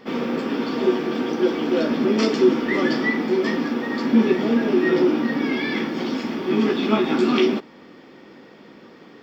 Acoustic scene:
park